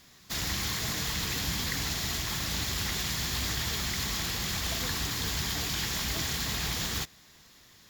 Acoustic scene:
park